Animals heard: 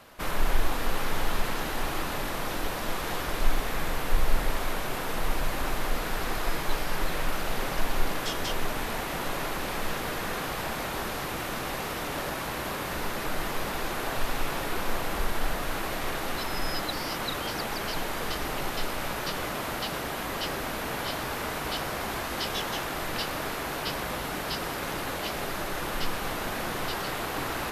White-crowned Sparrow